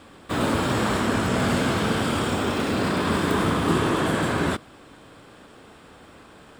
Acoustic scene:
street